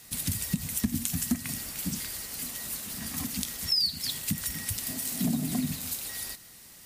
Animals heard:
Mocking Cliff-Chat